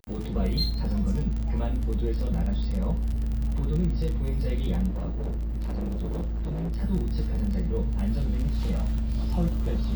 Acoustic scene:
bus